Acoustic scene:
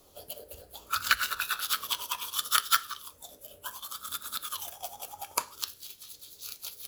restroom